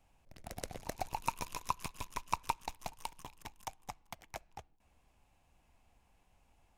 Bottle Vowels
Made by shaking a pill bottle and opening and closing the top to modulate the "hallow" sound.
bottle, hallow, plastic, shaker